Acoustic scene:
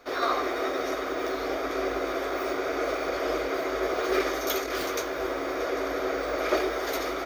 bus